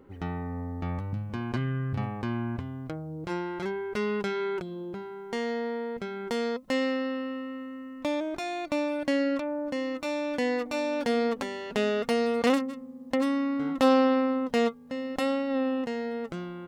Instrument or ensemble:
acoustic guitar